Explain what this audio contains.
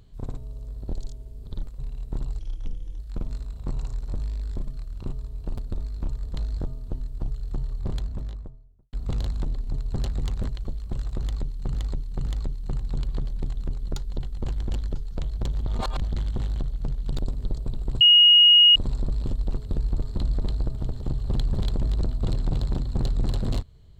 How do you record the sound of an engine big as a house. It's a lot of other sounds, like diesel generators, so the best I could do was to hold the microphone close to the enormous combustion system.You hear how the diesel engine is started with emptying a whole compressed air tank into the first strokes, then 1/4 of full speed, followed by 1/2 speed and finally economy speed, which gives the huge ship 17 knots. The propeller rotates 80 rpm. Sounds To little? In emergency situation our engine can increase to as much as 110 rpm. The engine is a 10 cylinder, long stroke, 40,000 HP Insley.
Anyone who has been working with such monster engines may have some thoughts. I would like to record the sound of the diesel engine for M/S Emma Maersk, 110,000 HP